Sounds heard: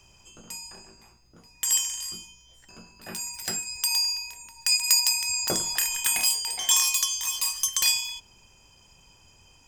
chime, bell